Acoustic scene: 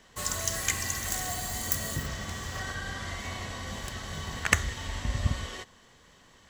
restroom